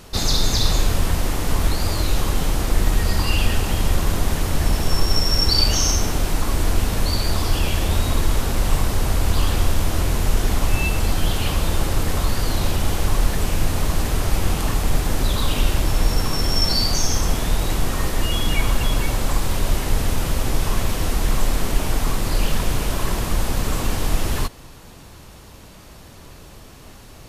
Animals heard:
Black-throated Green Warbler, Eastern Wood pewee, Hermit Thrush, Ovenbird, Red-eyed Vireo